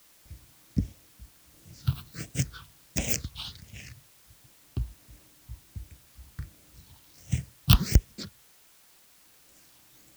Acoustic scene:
kitchen